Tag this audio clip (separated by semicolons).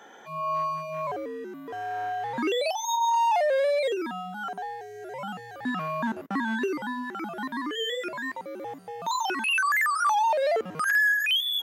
synth; synthesizer; synthetic; digital; sliced; synthesis